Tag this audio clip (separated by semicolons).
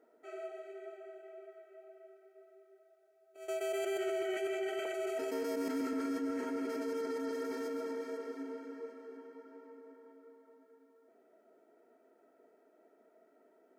reverb; soundeffect